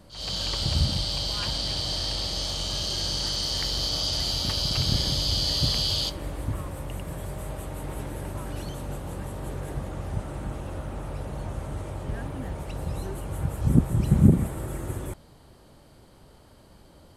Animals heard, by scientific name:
Psaltoda plaga